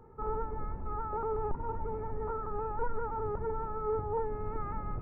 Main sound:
mosquito